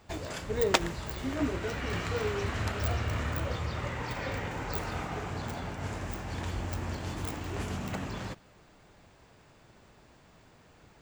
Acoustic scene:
residential area